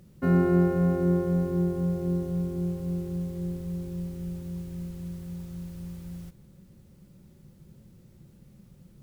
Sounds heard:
acoustic guitar, strum, guitar, plucked string instrument, musical instrument, music